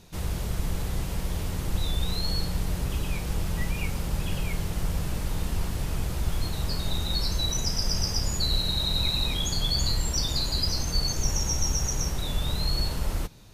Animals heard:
American Robin, Eastern Wood pewee, Winter Wren